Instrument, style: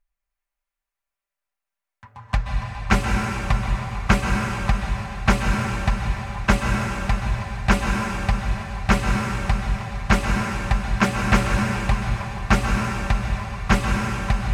drum kit, rock